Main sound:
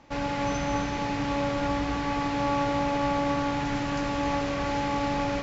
fan